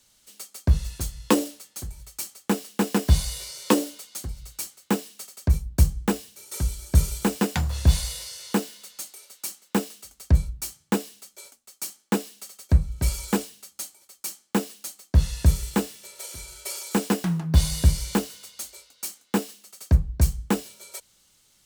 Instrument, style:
drum kit, rock